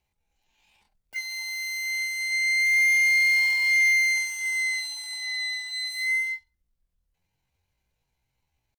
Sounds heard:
wind instrument and woodwind instrument, musical instrument, music